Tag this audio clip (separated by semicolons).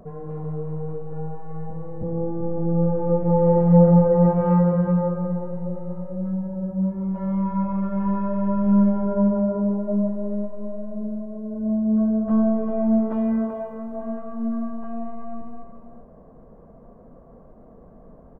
haloween; creepy; backround; nozie; music